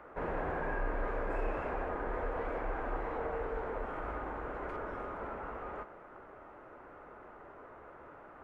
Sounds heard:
subway and metro and underground, rail transport, vehicle